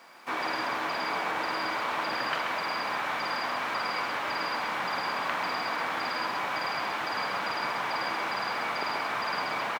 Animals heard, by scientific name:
Gryllus bimaculatus